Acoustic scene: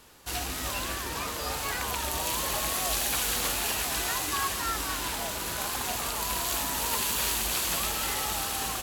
park